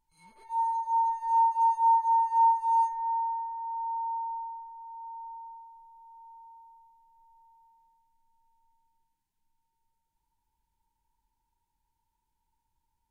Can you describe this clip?
glass - singing wine glass - empty 02
Sliding a finger around the rim of a wet wine glass, which is empty.
glass, liquid, resonant, resonate, resonating, ring, ringing, sing, singing, slide, tonal, tone, water, wet, wine, wine-glass